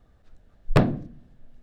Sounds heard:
thump and thud